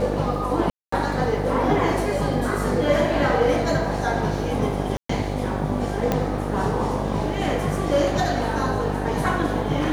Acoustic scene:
crowded indoor